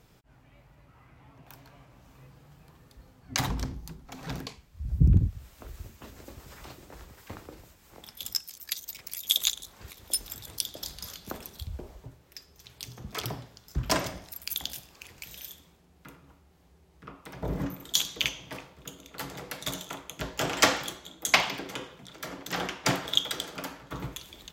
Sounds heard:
door open close, footsteps, keychain, window open close